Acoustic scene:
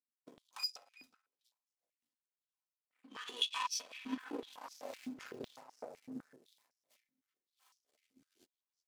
elevator